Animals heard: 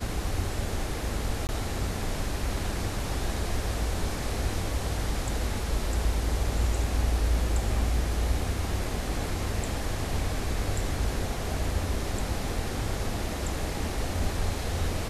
unidentified bird